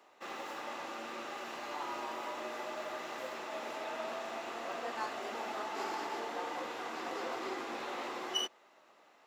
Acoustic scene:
subway